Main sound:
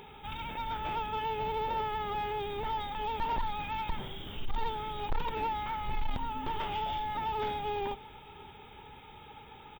mosquito